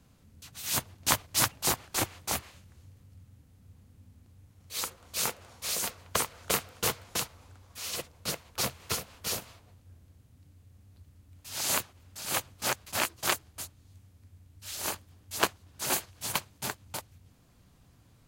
Brushing off a down/nylon jacket, as if dusting snow (or rain or dust) off of someone's shoulders. Could be used for many different swishing noises.
Recorded with stereo NT1a mics in a soundbooth. Volume boosted in Audacity. No other effects.